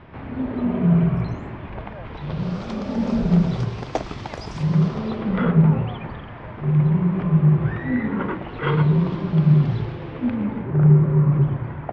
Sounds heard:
bird, wild animals, animal